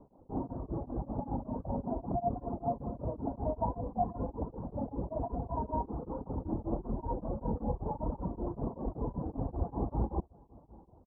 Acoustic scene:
street